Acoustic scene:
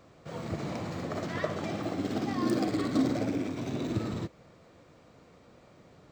park